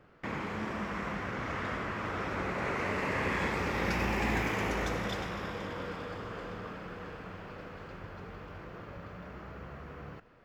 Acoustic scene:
street